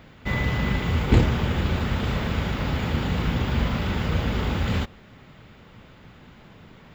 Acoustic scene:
street